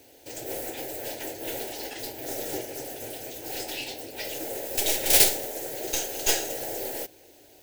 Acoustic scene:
kitchen